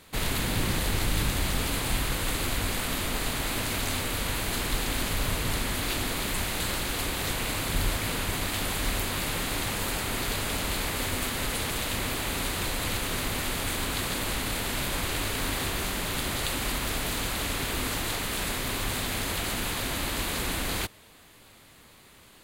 Singapore thunderstorm (binaural)
Binaural recording of a thunderstorm in Singapore on 5 September 2006.